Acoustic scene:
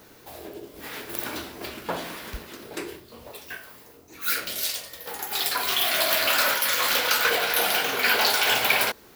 restroom